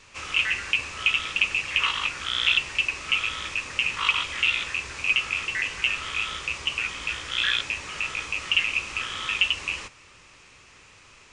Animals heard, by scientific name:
Scinax perereca, Sphaenorhynchus surdus